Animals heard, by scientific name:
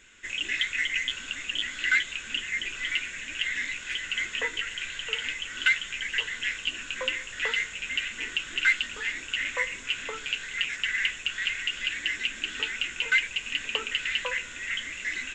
Boana bischoffi, Boana faber, Leptodactylus latrans, Scinax perereca, Sphaenorhynchus surdus